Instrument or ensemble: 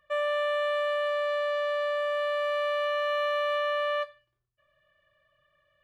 saxello